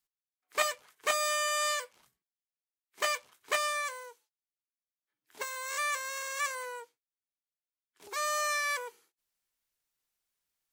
This is several takes in a row of the typical party noise maker.